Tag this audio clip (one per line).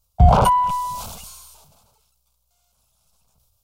Casio
Table
Hooter
Bent
Circuit